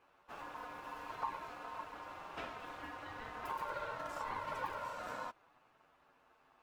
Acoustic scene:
subway